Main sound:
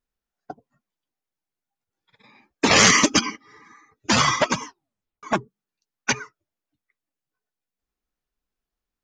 cough